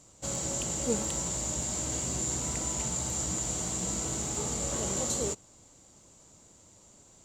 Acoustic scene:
cafe